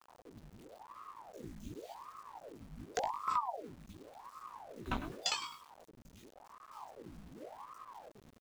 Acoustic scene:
kitchen